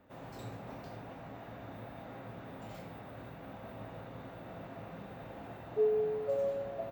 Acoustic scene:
elevator